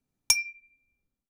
glass cling 08
clinging empty glasses to each other